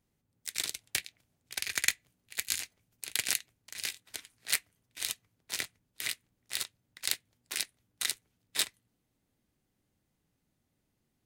This is the sound of a 12" pepper grinder in use.
Recorded with a Schoeps MS mic setup onto a Sound Devices MixPre-6
dinner, grinder, canteen, pepper, salt, cafe, diner, food, plates, restaurant, eat, dish, eating, breakfast, plate, lunch, dining